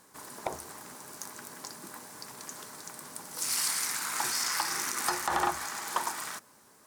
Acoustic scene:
kitchen